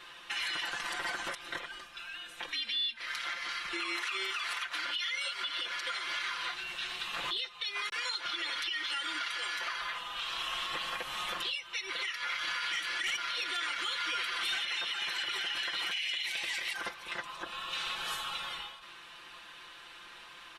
truck toy 191210
19.12.2010: about. 20.40. speaking and moving truck toy. Carrefour supermarket in Poznan. Franowo Commercial Center in Poznan.